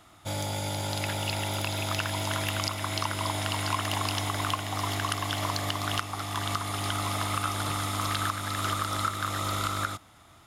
This sound is created with a record of a working coffee machine. I have applied a noise reduction, compression and normalize effect on the sound to make it clearer and eliminate the noise on it.
Then, I cut the introduction/outroduction and create a fade in/out.
Typologie de Schaeffer :
V’ - Pour le début du son avec l’impulsion
X - Pour le bruit de fond de la machine étant en marche
V’’ - Pour le bruit du café qui coule tout au long de l’enregistrement
Morphologie de Schaeffer :
Masse : son cannelé
Timbre harmonique : Terne
Grain : Le grain est assez rugueux
Allure : Le son est composé du vibrato de la machine
Dynamique : l’attaque est violente
Profil mélodique : Les variations sont plutôt glissantes
Profil de masse : /